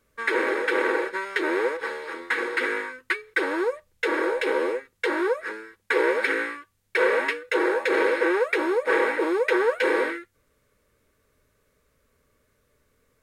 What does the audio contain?
broken toy
a recording using the edirol r-09 of my little boy's musical toy running on very low batteries! some great noises...
toy, broken, childs